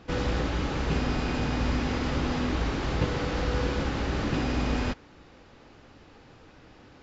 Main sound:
slide rail